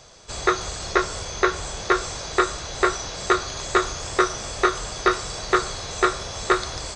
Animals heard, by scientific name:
Boana faber